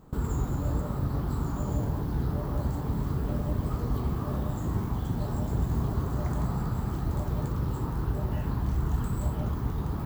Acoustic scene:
park